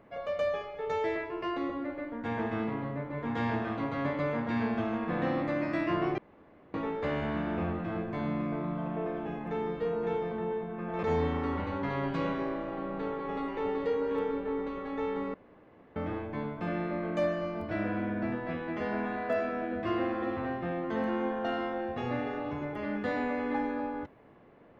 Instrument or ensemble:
solo piano